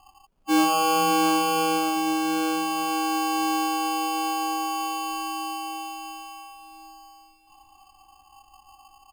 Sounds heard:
wind instrument and woodwind instrument, musical instrument, music